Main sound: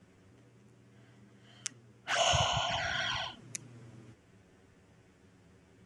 sigh